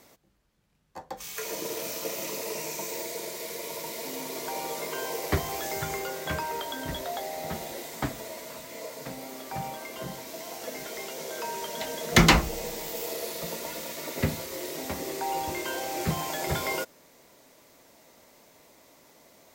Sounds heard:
door open close, footsteps, phone ringing, running water